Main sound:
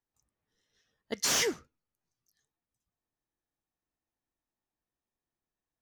sneeze